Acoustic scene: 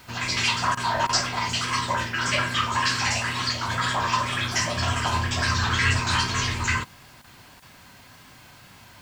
restroom